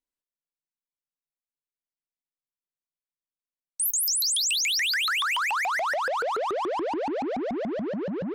These are some bleeps and sweeps I made with my Moog Little Phatty Stage II synthesizer.
Each single sample in this file have different modulation settings.
I used misc LFO waves and LFO clock division settings (1/16, 1/8t, 1/4, 1/32).
The LFO master tempo is 105 BPM.
There is also a reversed version of this sample file which I've uploaded here also in the same sample pack